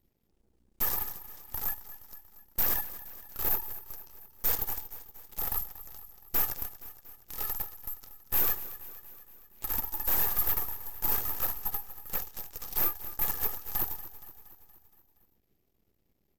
audio corrente bianca.R
barulho de correntes em tempo continuo.
chain noise in continuous time
a, chain, correntes, oites, terrestrial